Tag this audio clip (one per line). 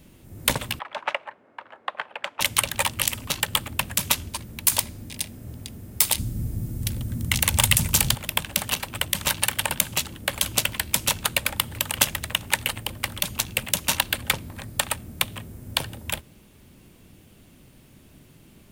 typing
mouse
campus-upf
computer-room
UPF-CS14
working
office
keyboard